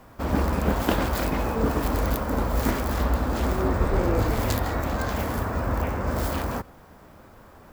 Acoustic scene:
residential area